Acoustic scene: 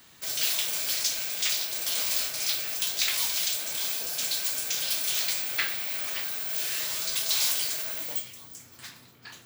restroom